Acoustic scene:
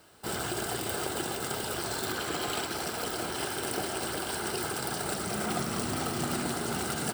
park